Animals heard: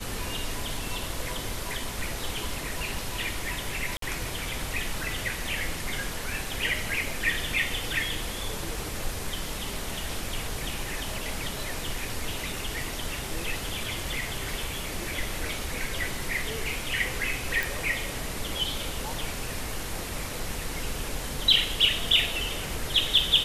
Yellow-whiskered Greenbul